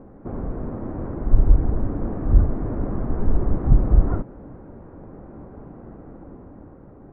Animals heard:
Canada Goose